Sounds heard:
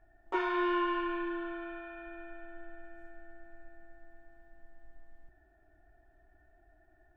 gong, percussion, musical instrument, music